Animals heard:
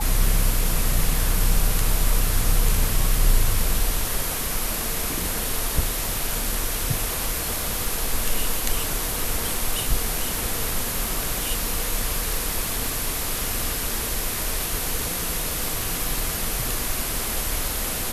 Hawaii Amakihi